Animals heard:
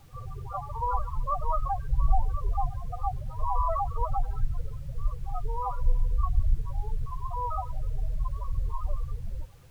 Canada Goose